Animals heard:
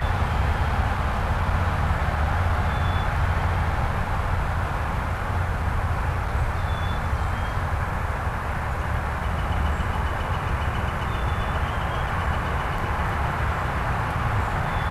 Black-capped Chickadee